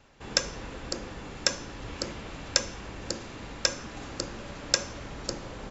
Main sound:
valve